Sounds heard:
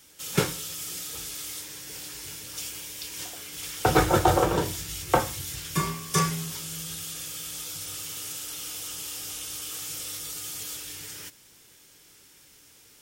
cutlery dishes, running water